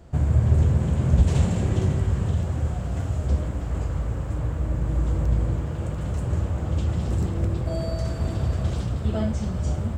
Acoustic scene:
bus